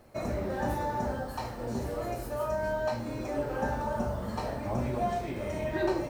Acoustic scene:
cafe